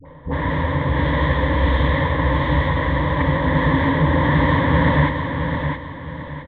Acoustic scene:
residential area